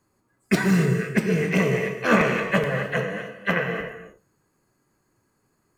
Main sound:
throat clearing